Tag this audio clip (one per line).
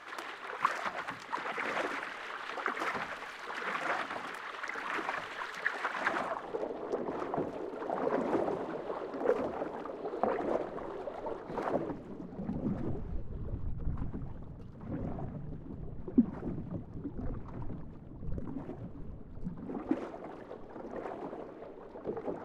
river
water
recording
sea
wind
pelican
canoe
kayak
field